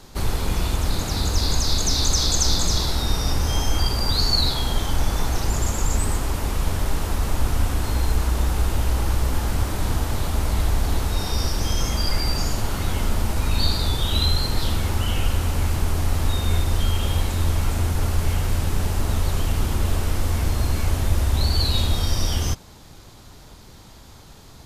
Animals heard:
Black-capped Chickadee, Black-throated Green Warbler, Blackburnian Warbler, Eastern Wood pewee, Ovenbird, Scarlet Tanager